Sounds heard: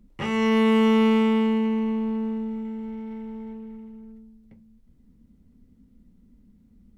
bowed string instrument, musical instrument, music